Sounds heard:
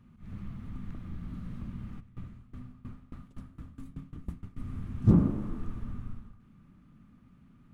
thump and thud